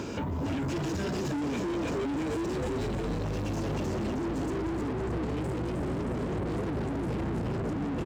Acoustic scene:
car